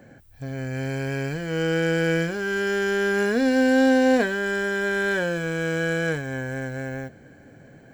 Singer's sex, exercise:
male, arpeggios